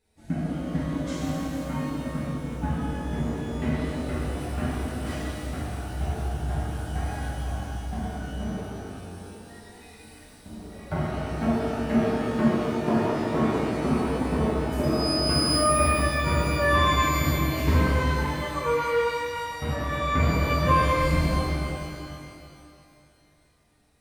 A musician, trumpet and drums in streets of Mexico City